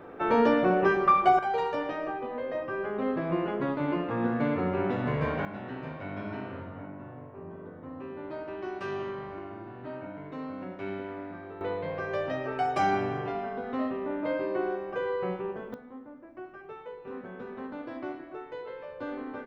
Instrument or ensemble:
solo piano